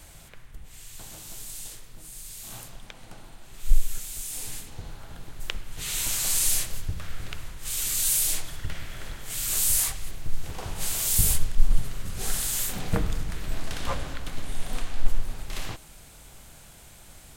13 Blackboard cleaning
Blackboard cleaning school
school, cleaning, blackboard